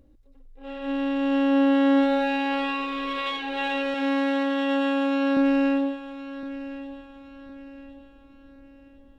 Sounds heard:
bowed string instrument, musical instrument, music